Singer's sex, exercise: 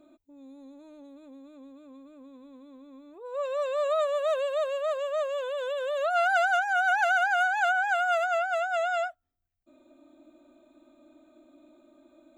female, long tones